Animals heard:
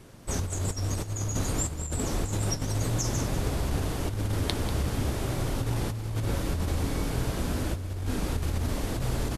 Chestnut-capped Brushfinch